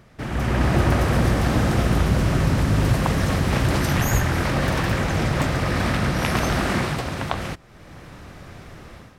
auto truck jeep onboard driving rough terrain dirt rock various speeds slow to stop and pull up MS
auto, dirt, jeep, onboard, pull, rock, rough, stop, terrain, truck, up